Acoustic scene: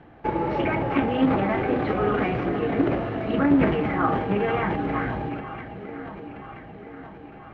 subway